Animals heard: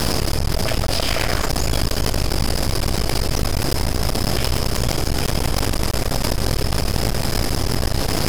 Common Grackle